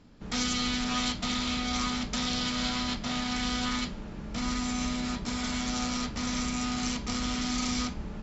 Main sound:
slide rail